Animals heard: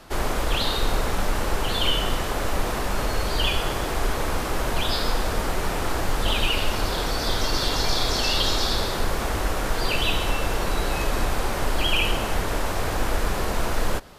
Hermit Thrush, Ovenbird, Red-eyed Vireo